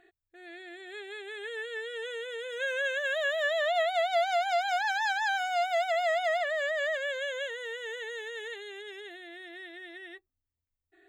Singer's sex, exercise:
female, scales